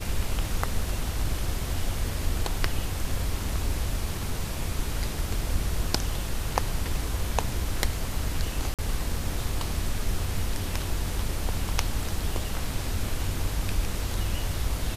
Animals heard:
Ovenbird